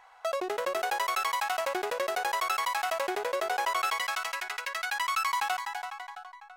30 ca dnb layers
These are 175 bpm synth layers background music could be brought forward in your mix and used as a synth lead could be used with drum and bass.
atmosphere, bass, beat, club, dance, drum, effect, electro, electronic, fx, house, layers, loop, music, rave, sound, synth, techno, trance